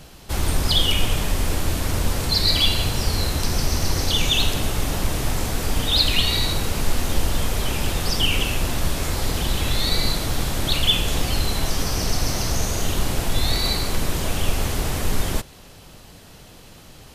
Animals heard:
Black-throated Blue Warbler, Hermit Thrush, Red-eyed Vireo